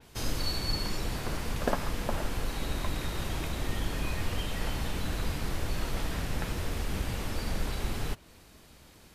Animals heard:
Black-throated Green Warbler, Hermit Thrush, Winter Wren